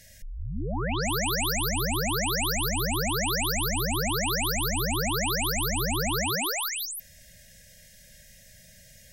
I have finally started building a saucer-shaped UFO. Unlike other designers, I've build the sound it should make first, using harmonics derived from the Mayan calender and the distances between the pyramids and the Angkor temples (well, I've still got to work out the mathematics, but I'm sure I'll find a way to make it all match). Anyway, listening to these sounds for too long will get you abducted by aliens in the near future. Or you'll wake up in the middle of the night, running circles in the corn or doing weird things to cattle. This is the sound of my UFO directing gravity waves upwards, so it's going DOWN.
alien, flying-saucer, eerie, abduction, aliens, mind-control, eery, conspiracy, ufo